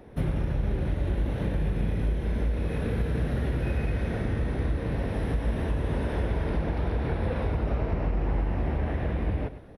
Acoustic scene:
street